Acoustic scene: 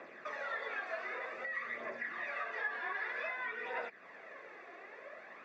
crowded indoor